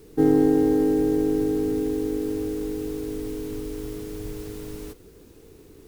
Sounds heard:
strum, guitar, plucked string instrument, musical instrument, music